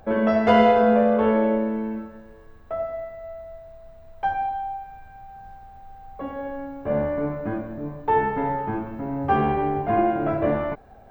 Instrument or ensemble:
solo piano